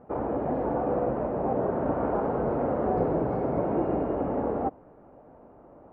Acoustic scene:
crowded indoor